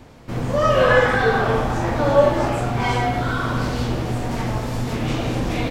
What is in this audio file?
stairway high school distant voices echo and ventilation hum +steps kid run by down stairs
high, stairway, echo, school, voices, distant